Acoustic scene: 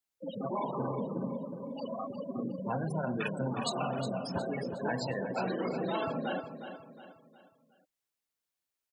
restaurant